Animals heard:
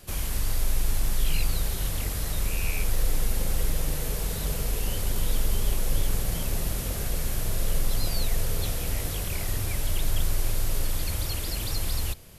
Eurasian Skylark, Hawaii Amakihi, Red-billed Leiothrix